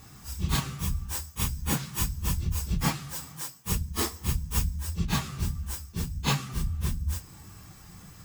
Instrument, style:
drum kit, rock